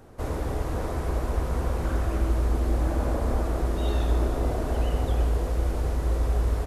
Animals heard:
American Robin, Blue Jay